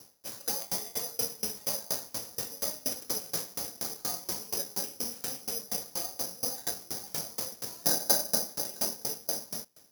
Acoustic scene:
cafe